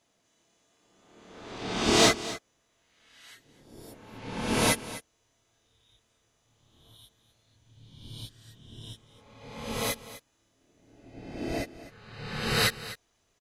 Reverse Reverb Impact
A recording of impact sounds processed with reverb and then reversed to create cinematic swooshes.
cinematic, hard, impact, reverb, reverse, transition, whoosh